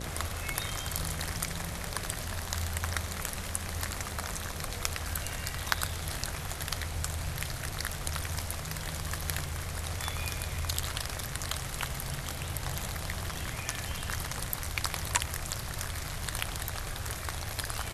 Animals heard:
Wood Thrush